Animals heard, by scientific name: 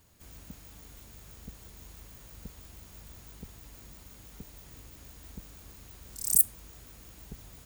Lluciapomaresius stalii